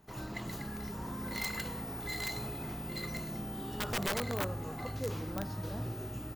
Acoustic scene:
cafe